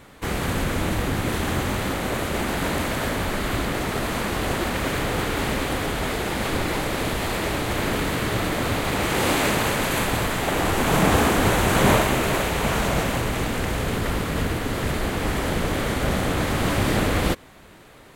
porto 19-05-14 quiet to moderate waves on rock beach close recording
Quiet day, close recording of the breaking waves.
waves, walking, rock, sand-beach, vilanova-de-gaia, beach, breaking, Oporto, wave, atlantic, ocean, Duero, sounscape, surf, Douro, soundman, binaural, sea, cavern, Porto